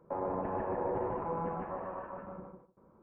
Also used this in a song called "Lullaby". The line was supposed to sound somewhat like a lullaby.